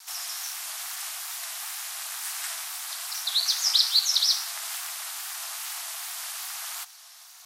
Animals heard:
Canada Warbler, Winter Wren